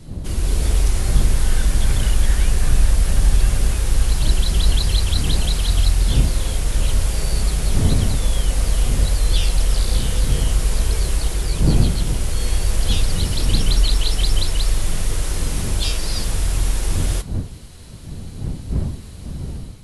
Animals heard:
Eurasian Skylark, Hawaii Amakihi